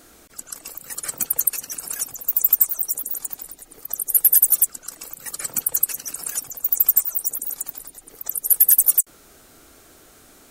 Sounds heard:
wild animals, animal